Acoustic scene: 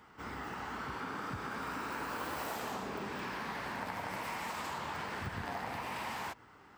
street